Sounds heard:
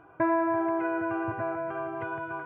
electric guitar, guitar, plucked string instrument, musical instrument, music